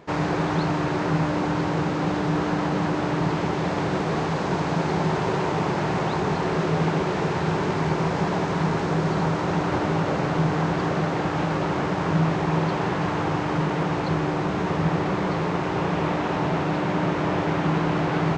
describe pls
ambience hydroelectric power station Donau Greifenstein
Ambience recording near the Greifenstein hydroelectric power station at the Donau river, Niederösterreich, Austria.
Recorded with a Fostex FR2-LE recorder and a Rode NT4 stereo mic.
field-recording, river, station, fostex, facility, power, austria, ambient, sterreich, rode, hydroelectric, atmos, atmosphere, nt4, fr2-le, donau, ambience, plant